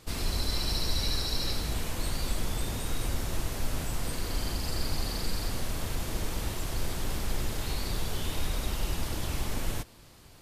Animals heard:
Chipping Sparrow, Eastern Wood pewee, Pine Warbler, Red Squirrel, Red-breasted Nuthatch